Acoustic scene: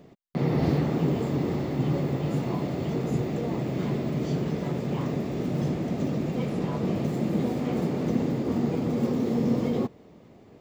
subway